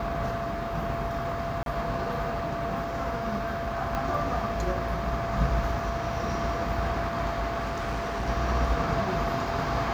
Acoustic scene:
residential area